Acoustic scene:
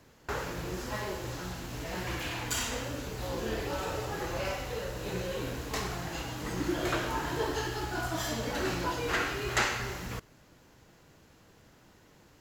restaurant